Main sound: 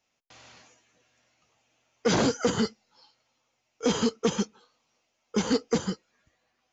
cough